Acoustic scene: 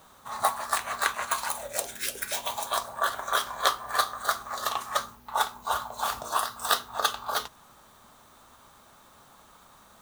restroom